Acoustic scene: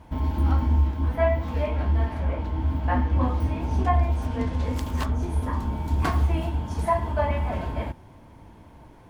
subway